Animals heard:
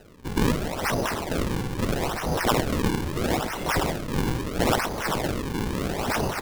Hauxwell's Thrush, Little Tinamou, unidentified bird